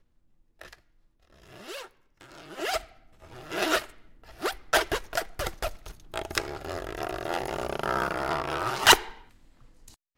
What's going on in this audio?
Forbes Project 1 1#15
took a pen and swiped it against the foil blade.